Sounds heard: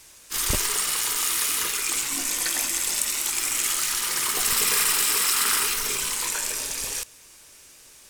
sink (filling or washing), water tap and faucet, water, domestic sounds and home sounds